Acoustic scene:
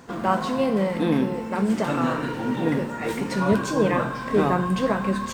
crowded indoor